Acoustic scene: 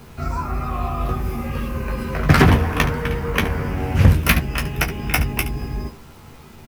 car